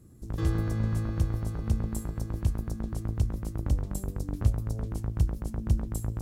Entree Special Request
You've got 1 minute and forty-nine seconds (1:49) to tell your dramatic story. Recorded with a Yamaha keyboard using Audacity.
My first recording.
anxious, background, drama, dramatic, filler, suspense, thrill